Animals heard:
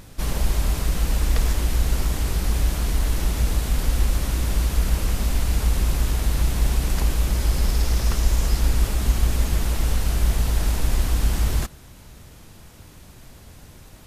Blackburnian Warbler, Northern Parula